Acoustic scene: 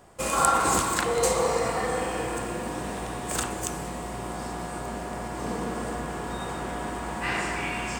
subway station